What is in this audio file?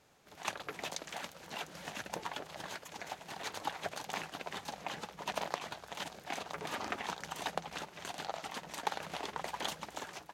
Horsewagon driving steady ext
Horsewagon from 18th century
driving, exterior, horse, steady, wagon